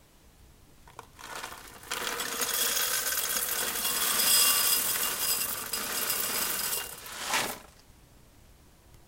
HouseholdSamples Coffee Beans
A recording I made of coffee beans being dumped into a glass grinder carafe.
ambient, beans, coffee, field-recording, percussive